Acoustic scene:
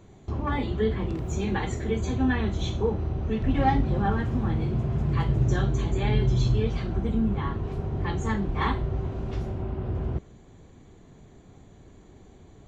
bus